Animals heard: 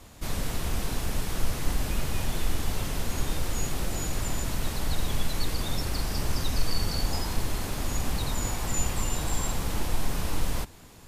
Golden-crowned Kinglet, Swainson's Thrush, Winter Wren